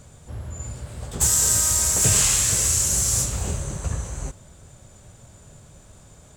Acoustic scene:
bus